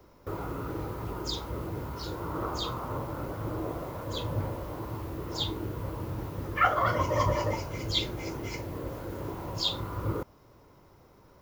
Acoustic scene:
park